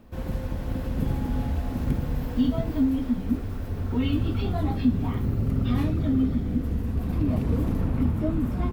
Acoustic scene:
bus